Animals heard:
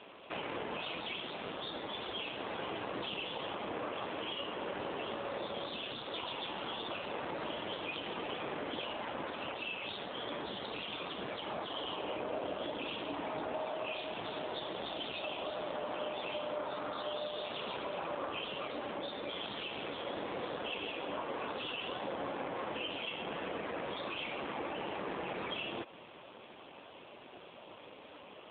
Indigo Bunting, Mourning Warbler, Ovenbird, Red-eyed Vireo